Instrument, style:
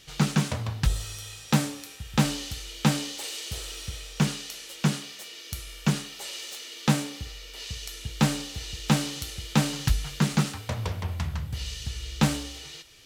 drum kit, rock